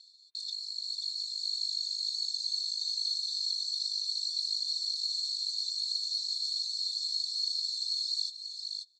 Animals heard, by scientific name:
Oecanthus quadripunctatus